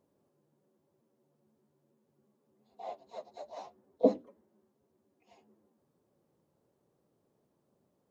Cat speaking on an airplane.